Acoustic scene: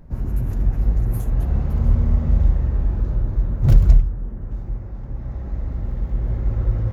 car